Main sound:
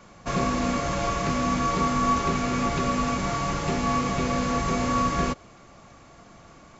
slide rail